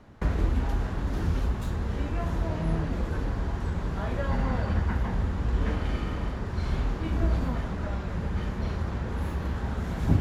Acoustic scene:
subway